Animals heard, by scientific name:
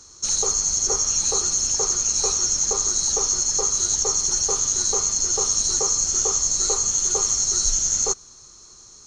Boana faber, Leptodactylus notoaktites